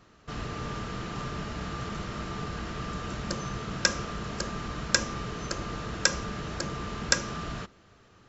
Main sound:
valve